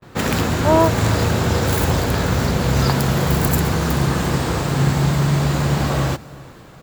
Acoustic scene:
residential area